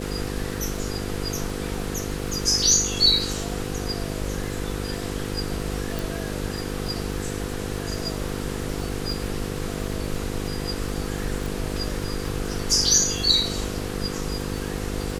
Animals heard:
Orange-billed Nightingale-Thrush